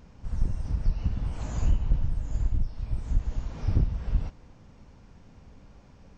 It is dusk on an autumn evening on the south side of the river Thames, a few feet downstream from Vauxhall Bridge. Innumerable starlings have congregated in a murmuration underneath (in fact inside the fabric of) the bridge to noisily discuss the day before sleep. Overhead, cars and buses thump across the bridge panels, while small groups of city workers, nurses and spies head home or for drinks. All the while the river laps away as an unconscious heartbeat, and is churned up by the thrum of a passing riverboat.
Birds, Boat, Cars, Field-recording, River, Thames